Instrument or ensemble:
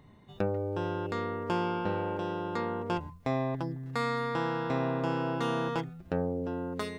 acoustic guitar